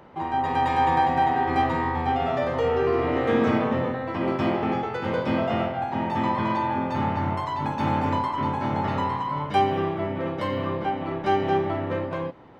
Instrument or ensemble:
solo piano